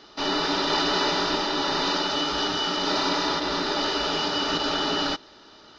radio receive noise
short wave band receiving noise, recorded true an old solid state radio, ITT made late '70.
radio-noise, AM, tuning, movie-sound, effect, ambient